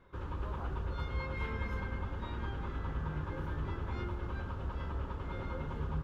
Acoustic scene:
bus